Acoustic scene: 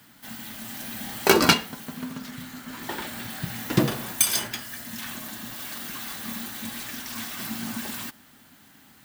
kitchen